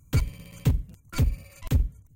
groove4 114 bpm drum loop
drum, loop